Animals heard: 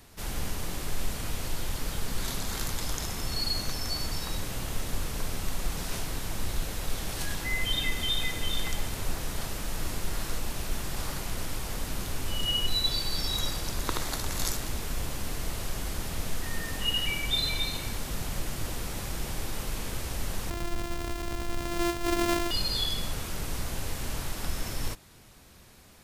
Black-throated Green Warbler, Hermit Thrush, Ovenbird